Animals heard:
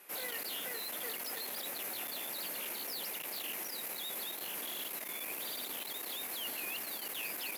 Erckel's Francolin, Eurasian Skylark